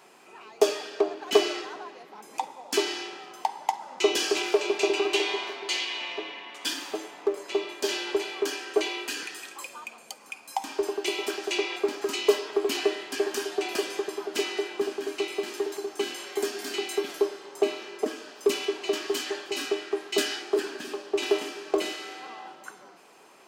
Chinese Traditional Ritual 1
Stereo recording of some ritual music using chinese musical instruments. A traditional Chinese ritual had been performed in the public open area of a housing estate. Chinese musical instruments and human voices were used. They prayed to a Monkey God for keeping them safe. Elderly were chatting and watching the ritual. Recorded on an iPod Touch 2nd generation using Retro Recorder with Alesis ProTrack.
traditional, hong-kong, ritual, chinese